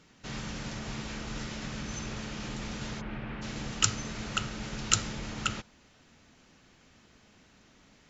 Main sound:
valve